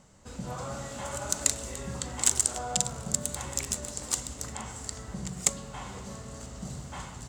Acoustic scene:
restaurant